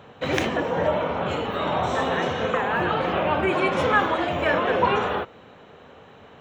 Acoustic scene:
cafe